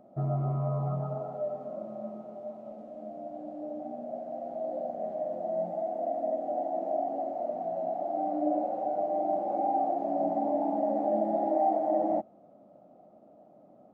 Unsettling, other-worldly sounds created by a reverb circuit with self-limiting feedback and rather extreme modulations on its delays (essentially, a "chorus" effect). It is invitingly interesting in some portions, creepy and downright scary in others. At around 1:51 you can hear some odd vocalizations mixed in to the input of the circuit to create some horror-like background effects, though in many places what sounds like screaming is actually just the sound of the circuit itself. The "circuit" is a virtual circuit I created in Analog Box 2, which created the sound output, but I also used Cool Edit Pro to mix together 4 different runs (one of which was long enough that I divided into two separate and distinct-sounding components). The waveform may look relatively uniform, and there are longish portions that sound mostly the same, but don't be fooled; it does have very different flavors over the course of time.
ambient, background, cinematic, horror, sci-fi, screaming, swirling, synthetic, turbulence